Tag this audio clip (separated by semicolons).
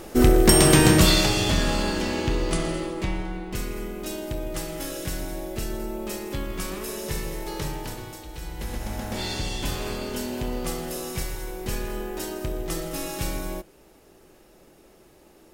BPM; Music; 118; Bass; E-Major